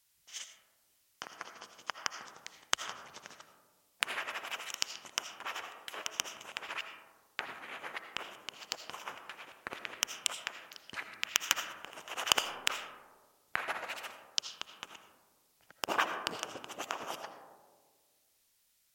Rubbing a nail directly on a contact mic. This could be suitable layered as a foley sound to serve in place for writing with a pencil, pen, or chalk. If necessary, EQ out some top end if it's too metallic sounding or adjust for speed and pitch.
scratchy, paper, pen, piezo, writing, contact-mic